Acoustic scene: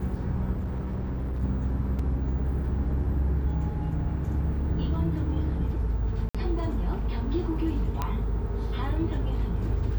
bus